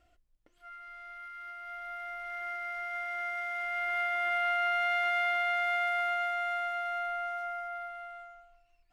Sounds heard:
wind instrument and woodwind instrument, musical instrument, music